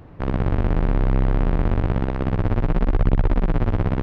Something like PWM, but not really.